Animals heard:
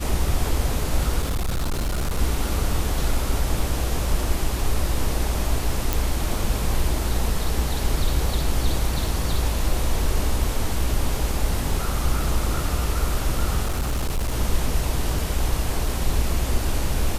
American Crow, Eastern Wood pewee, Ovenbird